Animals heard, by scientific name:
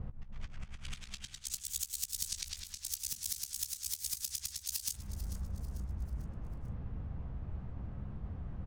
Chorthippus binotatus